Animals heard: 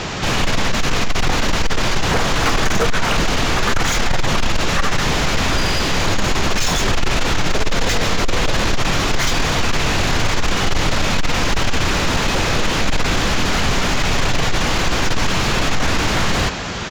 Black-throated Green Warbler